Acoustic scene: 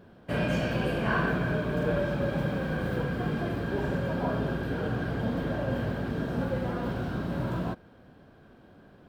subway station